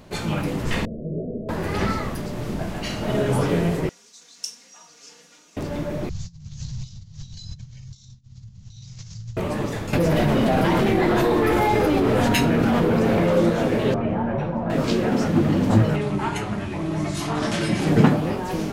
Ambient sound from the Restaurant Asador El Tormo, in Brihuega, Spain
Sonido ambiente del Asador El tormo, en Brihuega, Guadalajara.
Recorded with Tascam DR-07X
16 bit
Sound recording by Juan Jose Dominguez.